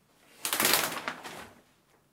A shower curtain being pulled shut